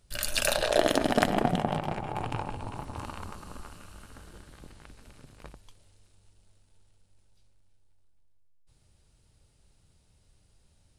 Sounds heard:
liquid